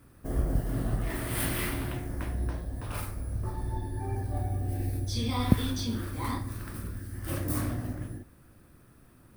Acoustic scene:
elevator